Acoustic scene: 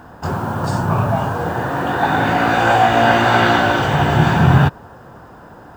residential area